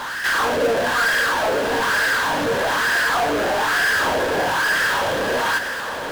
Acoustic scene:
cafe